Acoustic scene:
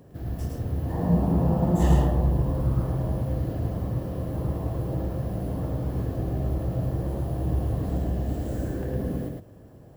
elevator